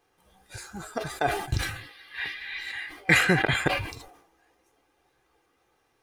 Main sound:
laughter